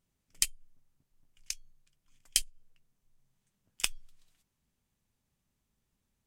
noise of a cigarette lighter, recorded using Audiotechnica BP4025, Shure FP24 preamp, PCM-M10 recorder
flame, smoking, tobacco, collection, gas, zippo, disposable, clipper, cigarette, lighter